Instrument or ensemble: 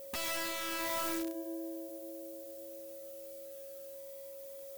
piano